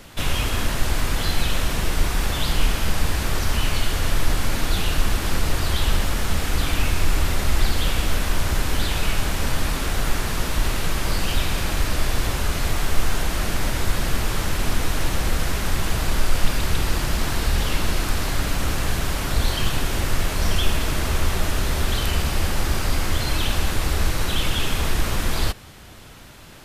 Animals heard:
Red-eyed Vireo